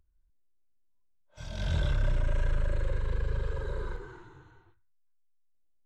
This is a "dragon growl" I made.
Enjoy!
animal, beast, creature, dragon, growl, monster, roar